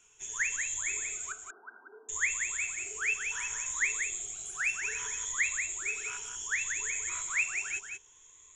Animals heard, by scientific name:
Leptodactylus fuscus, Leptodactylus labyrinthicus, Physalaemus nattereri, Scinax fuscovarius